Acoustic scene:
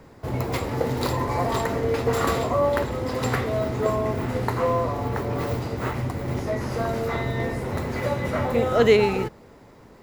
crowded indoor